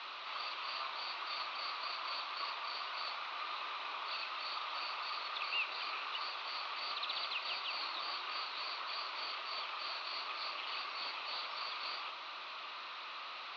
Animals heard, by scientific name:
Gryllus campestris